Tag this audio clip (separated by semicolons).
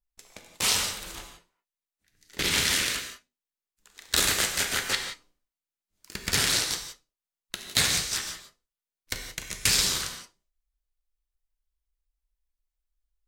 paper-rip; paper-tear; spiral-notebook; paper; rip; tear